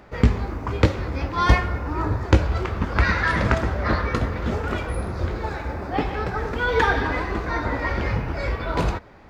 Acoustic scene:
residential area